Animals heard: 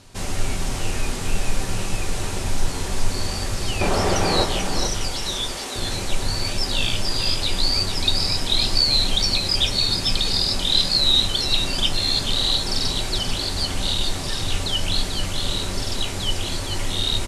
Eurasian Skylark, Red-billed Leiothrix